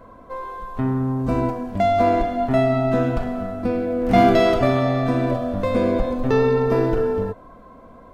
Light acoustic jazz instrumental composition. Rythm and solo guitar.